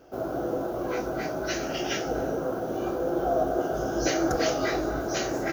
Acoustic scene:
park